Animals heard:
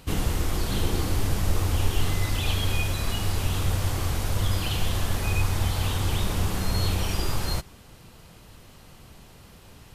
Hermit Thrush, Red-eyed Vireo